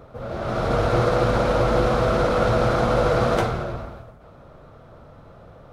Bathroom Exhaust Fan